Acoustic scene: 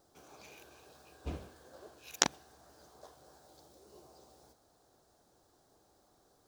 residential area